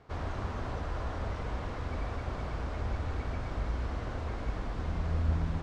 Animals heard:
Great Crested Flycatcher